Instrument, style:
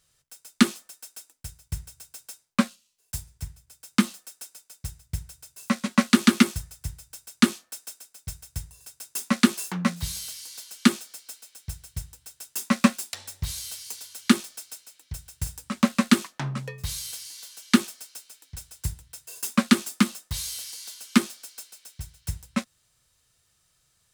drum kit, rock